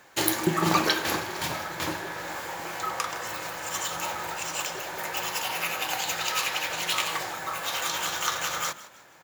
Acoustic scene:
restroom